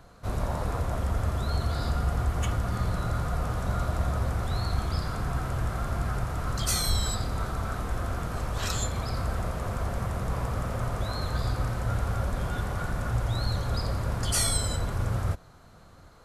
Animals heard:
Common Grackle, Eastern Phoebe